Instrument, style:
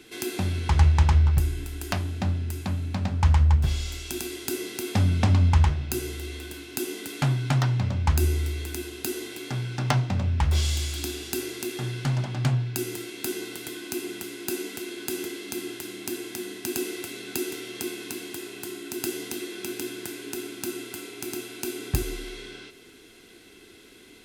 drum kit, jazz